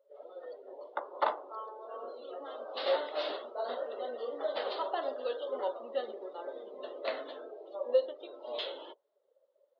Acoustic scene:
restaurant